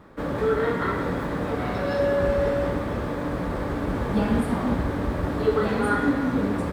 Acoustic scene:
subway station